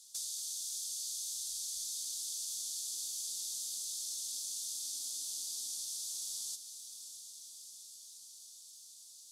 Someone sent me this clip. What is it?
Korea Seoul Crickets Some Traffic
seoul, rural, field-recording, cricket, crickets, daytime, korea, cicada, southkorea, south-korea, insects, korean, chirping, city